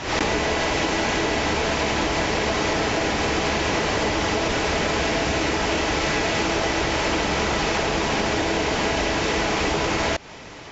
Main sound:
fan